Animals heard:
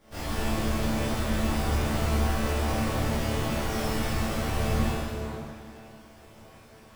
Red-winged Blackbird